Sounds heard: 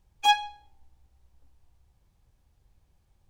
bowed string instrument, musical instrument, music